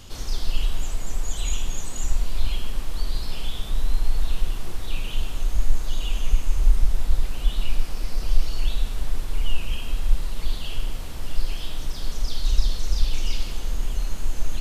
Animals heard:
Black-and-white Warbler, Eastern Wood pewee, Ovenbird, Red-eyed Vireo